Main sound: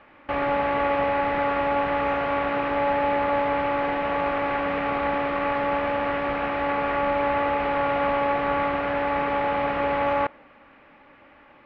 fan